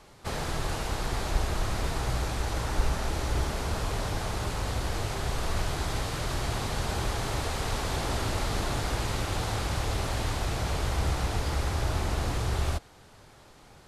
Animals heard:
unidentified bird